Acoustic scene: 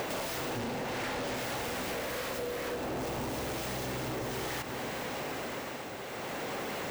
elevator